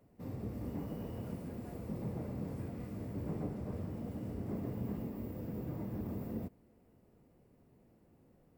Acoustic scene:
subway